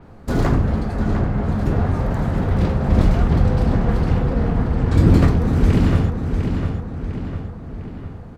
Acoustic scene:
bus